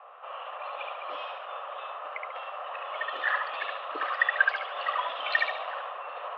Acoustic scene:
park